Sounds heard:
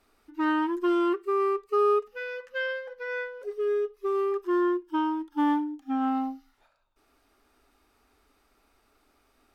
wind instrument and woodwind instrument, musical instrument, music